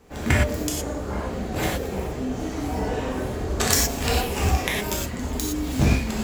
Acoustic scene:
crowded indoor